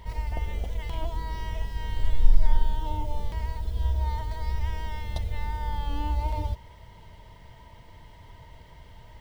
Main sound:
mosquito